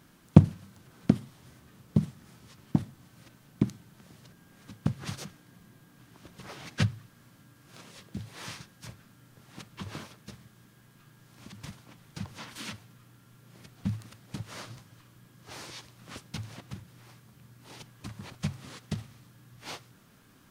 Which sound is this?
Footsteps, Solid Wood Rug, Male Boots, Medium Pace and Scuffs
Footsteps, male boots on solid wood with a rug, at a medium pace and scuffs
man, scuff, wood, foley, male, solid, footsteps